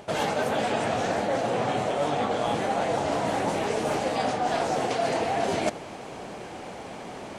Audience is coming to the theatre
People are coming to theatrePeople are coming to medium theare, to auditorium, from foyer and waiting for the performanceRecorded with MD and Sony mic, above the people
audience, auditorium, crowd, czech, foyer, laugh, murmur, prague, theatre